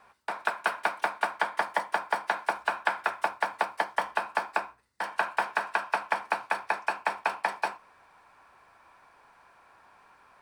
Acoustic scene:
kitchen